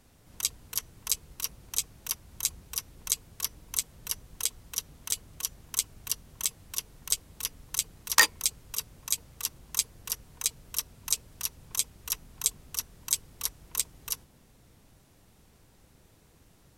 wuc ticking vry close rec w bell trigger at 36s
Very close recording of the ticking mechanism of wind-up clock. Clock attempts to trigger the bells to mark the hour at about 36s. The system is broken, but with the additional bell sounds I uploaded, you can recreate it as you wish. Also possible to just edit out the trigger and loop the ticking.
click, clicking, clock, close-up, tick, ticking, wind-up, wind-up-clock